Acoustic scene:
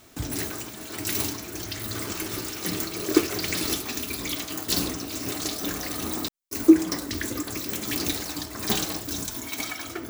kitchen